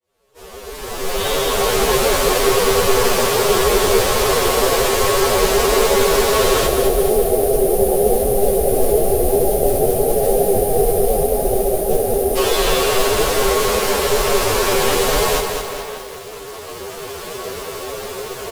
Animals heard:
Red-eyed Vireo